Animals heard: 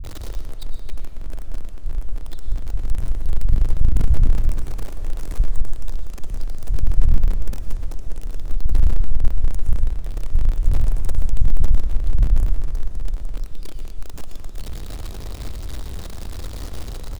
Hawaii Amakihi